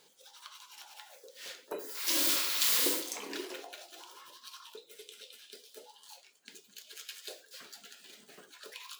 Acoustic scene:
restroom